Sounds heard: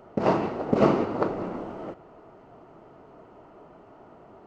fireworks, explosion